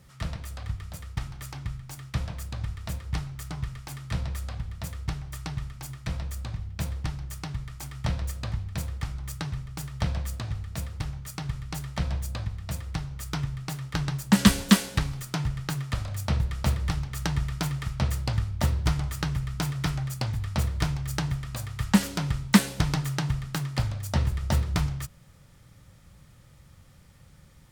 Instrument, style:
drum kit, latin